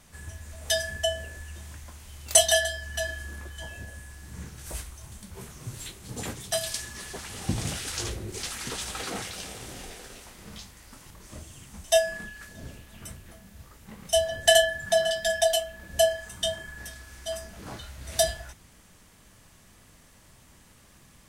I put a micro through a hole in a stone barn and this is what I recorded.
eating, cow, bell, breathing